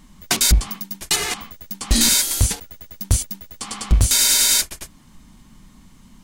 Ancient Kid 2
glitch, core, idm, drums, break